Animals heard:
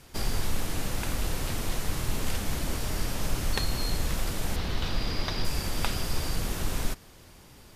Black-throated Green Warbler, Dark-eyed Junco